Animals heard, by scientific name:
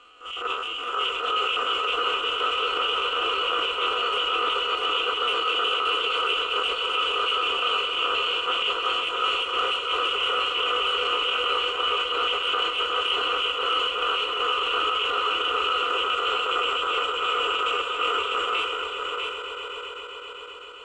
Boana faber, Physalaemus cuvieri, Sphaenorhynchus surdus